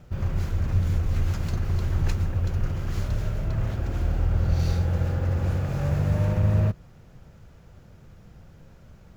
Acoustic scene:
car